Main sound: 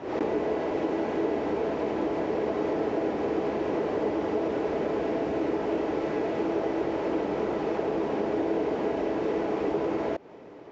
fan